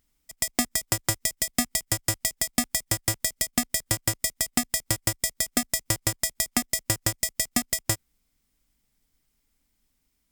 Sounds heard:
keyboard (musical), musical instrument, music